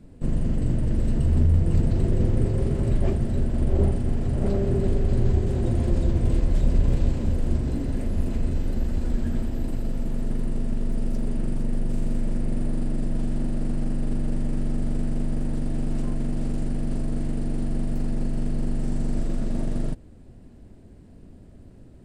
Trackless Trolley
Recording inside the trolleybus during its movement.The recording was made on a smartphone Xiaomi Mi 10t Pro.
electric, transport, trolleybus, urban